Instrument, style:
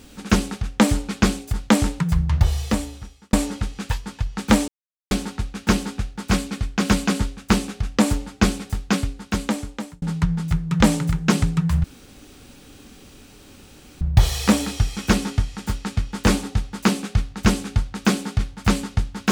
drum kit, rock